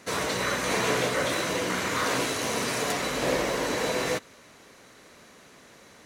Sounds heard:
toilet flushing, vacuum cleaner